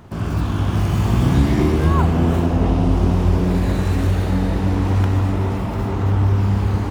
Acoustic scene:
street